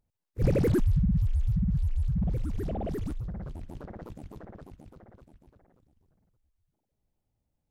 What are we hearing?
made with a wavetable softsynth.